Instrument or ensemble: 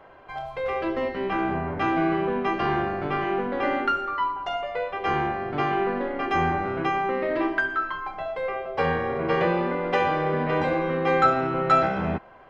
solo piano